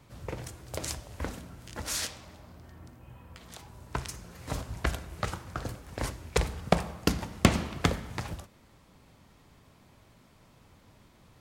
Footsteps marble NYC Interior Lobby Foot step footsteps footstep shuffle steps walking light run
Recorded in a NYC apt building. Some light city ambience and sirens. Sneaker foley footsteps shuffle on marble Walking light run on marble